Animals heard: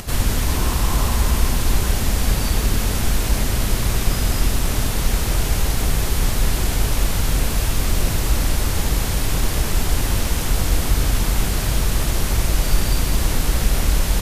Black-throated Green Warbler, Hairy Woodpecker